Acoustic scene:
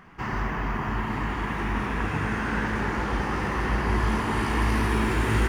street